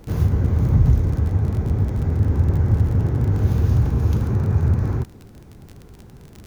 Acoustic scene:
car